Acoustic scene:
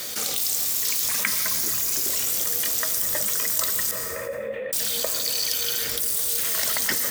restroom